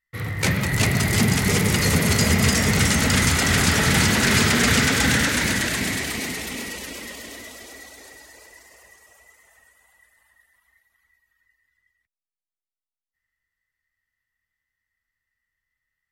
Borg Rise
This could be used for a spacecraft, cyborg movement, etc.